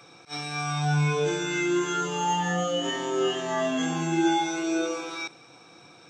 cello wow 95
A cello processed to hell, lol
trance, techno, house, 95, bpm, hard